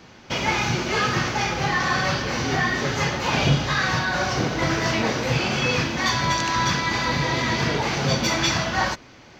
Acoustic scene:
crowded indoor